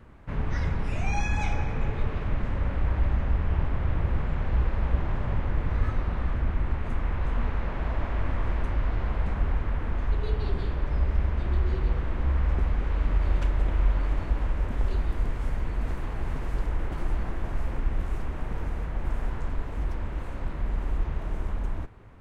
Stadt - Winter, Morgen, Straße
Urban ambience recorded in winter, in the morning hours on a street in Berlin
ambience, Berlin, field-recording, morning, street, winter